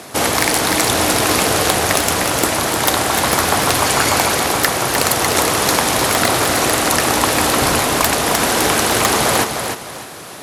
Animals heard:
unidentified bird